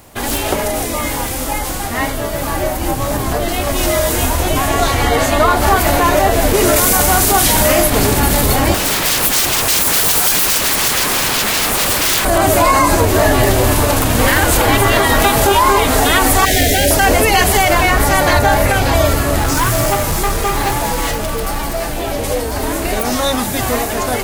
market ext produce and stuff street corner women repeating items selling spanish and quechua with medium nearby traffic Cusco, Peru, South America
spanish, ext, Peru, corner, produce, quechua, street, America, South, market, women